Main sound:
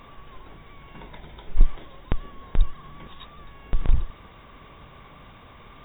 mosquito